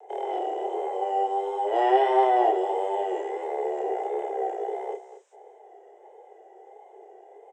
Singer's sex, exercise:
male, arpeggios